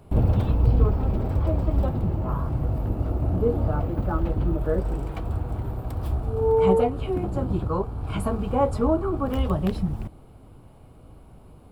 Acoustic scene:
bus